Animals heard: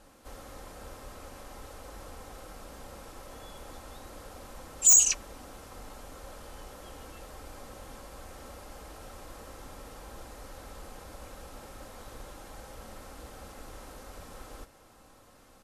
American Robin, Hermit Thrush